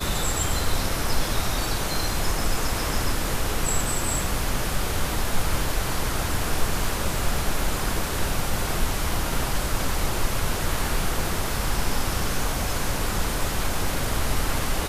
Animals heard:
Golden-crowned Kinglet, Winter Wren